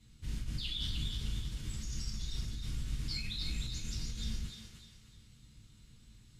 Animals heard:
Black-capped Chickadee, Blue-headed Vireo